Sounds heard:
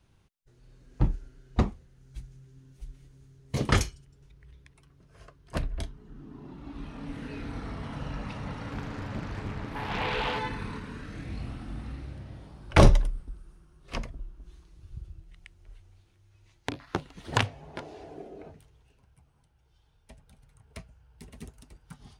footsteps, keyboard typing, window open close